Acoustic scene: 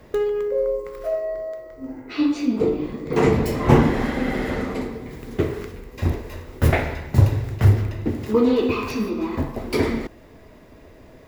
elevator